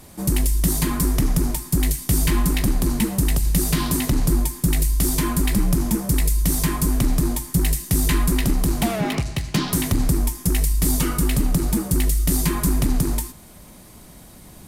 Club Handover
The handover happens in an old warehouse in Vienna.
Operation "Pod zemí" was a success;
none of the partygoers saw the package.
This track uses the following vocal samples:
Although, I'm always interested in hearing new projects using this sample!
bass, beat, club, dance, drum, drum-n-bass, electro, fragment, handover, heavy, industrial, loop, music, techno, underground, warehouse